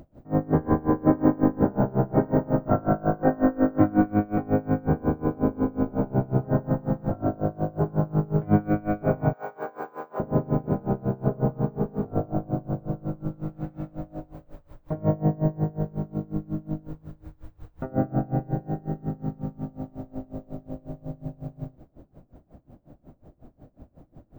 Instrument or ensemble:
solo piano